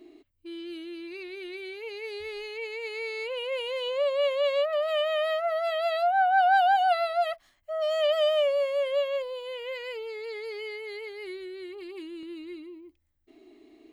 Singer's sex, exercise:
female, scales